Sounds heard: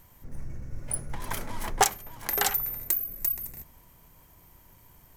coin (dropping), domestic sounds and home sounds